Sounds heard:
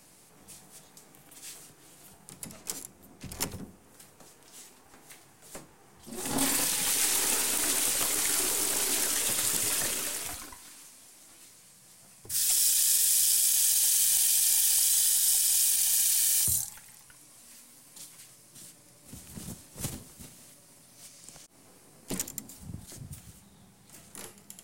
door open close, footsteps, running water, toilet flushing